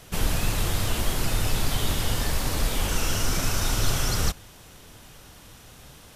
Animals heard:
Northern Waterthrush, Purple Finch, Red Squirrel